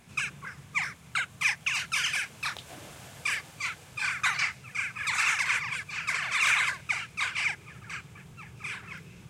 20161002 jackdaw.flock.62
Callings from a 40-odd Jackdaw group in flight, with the noise of air friction on their wings (at 10'). Audiotechnica BP4025 > Shure FP24 preamp > Tascam DR-60D MkII recorder. Recorded in the middle of nowhere, near Torre de San Antonio (Gerena, Sevilla Province, S Spain).
south-spain, birds, nature, field-recording, Western-jackdaw